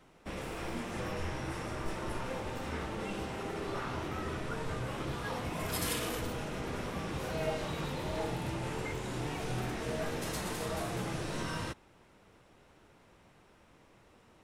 Arcade Ambience 2
ambience, coins, computer, Machine, soundscape